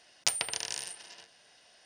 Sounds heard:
coin (dropping), domestic sounds and home sounds